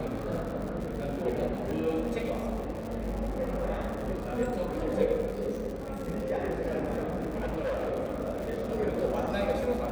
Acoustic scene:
crowded indoor